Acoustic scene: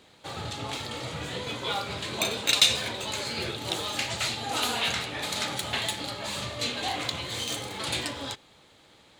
restaurant